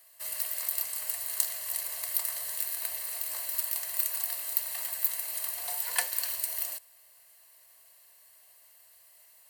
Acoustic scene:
kitchen